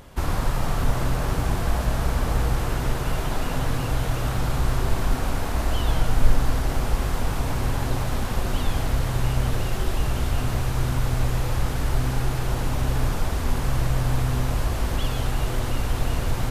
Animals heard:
Tufted Titmouse, Yellow-bellied Sapsucker